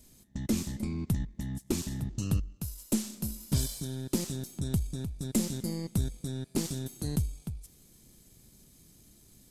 recorded from my yamaha psr... i was bored and, this is the result... for some reason it reminded me of super nintendo... lol
video-game, sounds, groove, i-was-bored, game, sound, boredom, slap-bass